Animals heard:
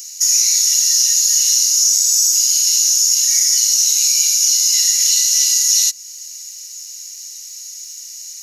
Black-faced Antthrush, Hauxwell's Thrush, Rufous-fronted Antthrush